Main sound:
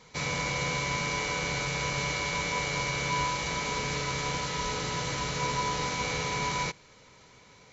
pump